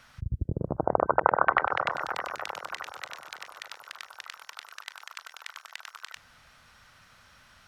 synth weird 1
just an analog synth at work
synth, sample, analog